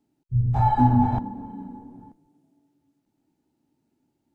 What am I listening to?
I used FL Studio 11 to create this effect, I filter the sound with Gross Beat plugins.